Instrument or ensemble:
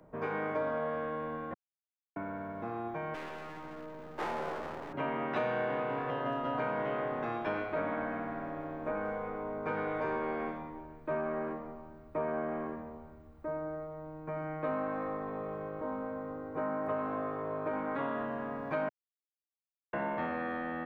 solo piano